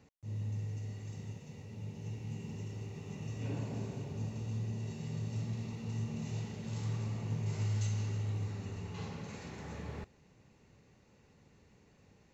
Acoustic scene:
elevator